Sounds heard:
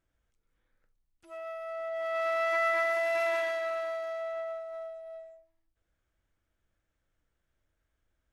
wind instrument and woodwind instrument, musical instrument, music